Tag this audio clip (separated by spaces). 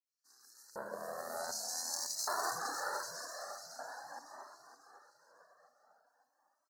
Tension design effect Impact boomer title trailer cinematic game boom movie hit intro film video inception free